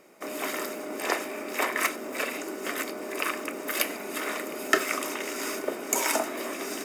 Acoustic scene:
kitchen